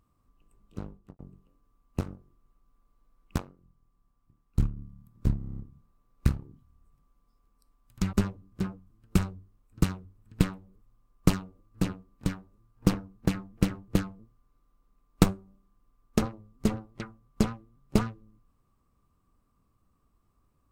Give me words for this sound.
Elastic Pings 002
A weird sound i made with some elastic bands.
elastic, ping